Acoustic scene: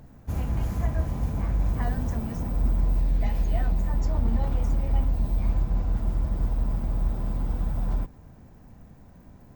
bus